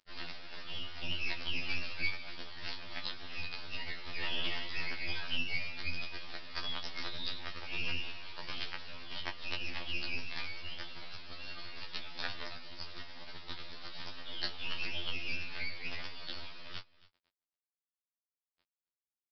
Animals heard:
Apapane, Omao, Red-billed Leiothrix